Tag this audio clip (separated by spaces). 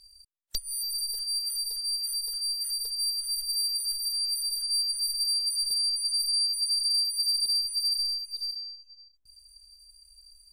electronic beep noise sounddesign tinnitus